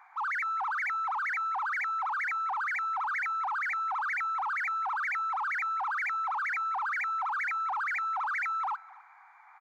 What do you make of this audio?
archi scifi alarm danger 11
Science fiction alarm indicating danger. Synthesized with KarmaFX.